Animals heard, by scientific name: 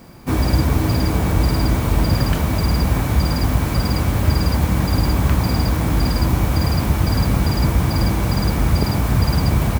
Gryllus bimaculatus